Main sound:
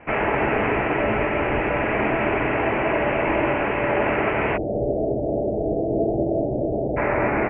fan